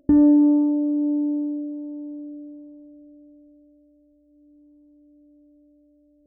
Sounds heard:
bass guitar, guitar, plucked string instrument, musical instrument, music